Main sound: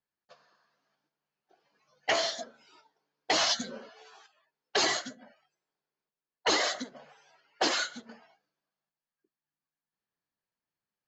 cough